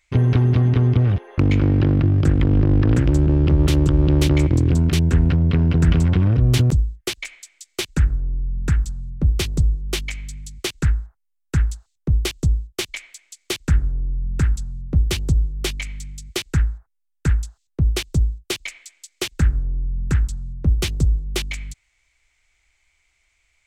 Content warning
experimental, amphora, Thalamus-Lab, multisample, ceramics, 1-shot